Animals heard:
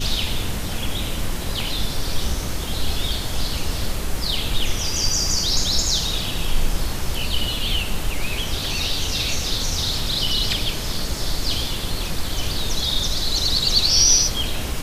Black-throated Blue Warbler, Chestnut-sided Warbler, Mourning Warbler, Ovenbird, Red-eyed Vireo, Scarlet Tanager